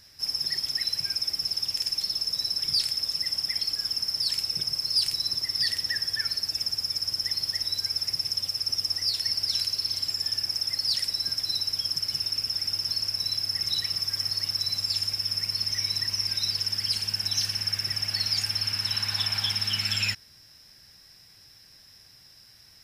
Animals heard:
White Helmetshrike